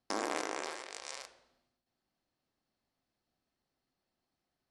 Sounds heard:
fart